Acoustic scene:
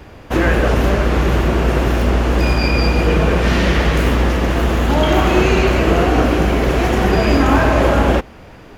subway station